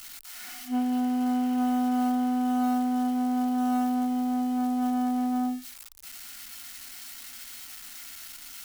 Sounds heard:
wind instrument and woodwind instrument, musical instrument, music